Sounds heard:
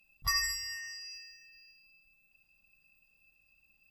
bell